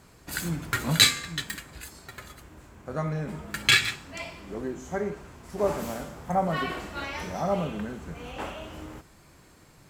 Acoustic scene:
restaurant